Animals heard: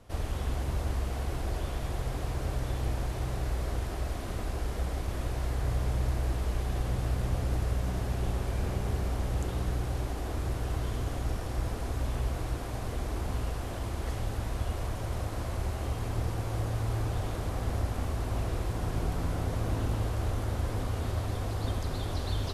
Ovenbird